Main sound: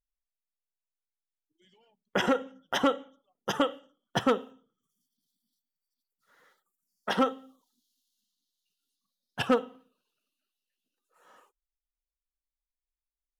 cough